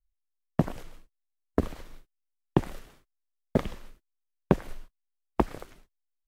Footsteps Mountain Boots Rock Walk Sequence Mono
Footsteps Walk on Rock (x20)- Mountain Boots.
Gear : Rode NTG4+
boots, foot